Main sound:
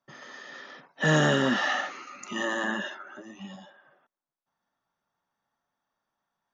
sigh